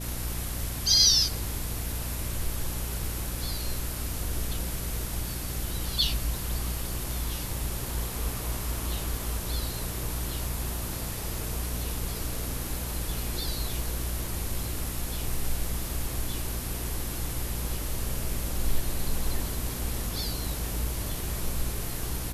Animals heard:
Hawaii Amakihi